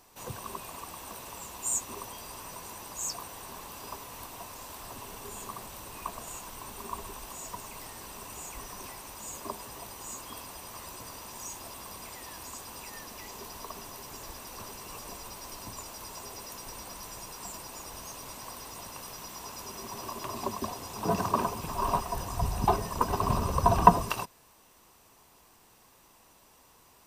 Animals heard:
African Emerald Cuckoo